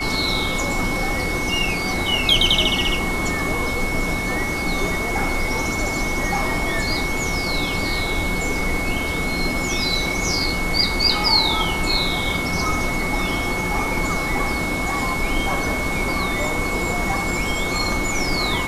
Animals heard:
Rufous-collared Sparrow, Slate-throated Redstart